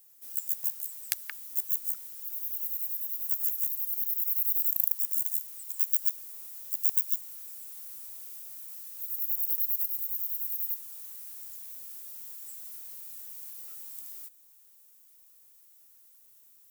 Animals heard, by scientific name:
Chorthippus jacobsi